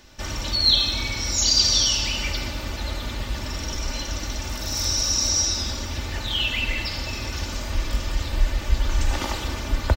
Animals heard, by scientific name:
Magicicada cassini